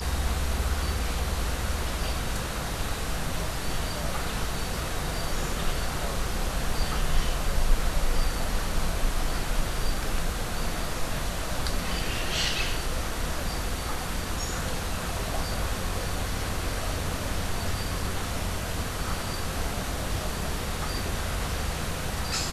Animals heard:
Squirrel Cuckoo